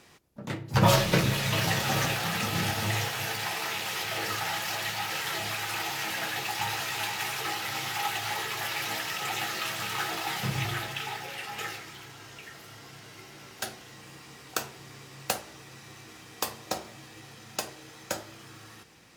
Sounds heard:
light switch, toilet flushing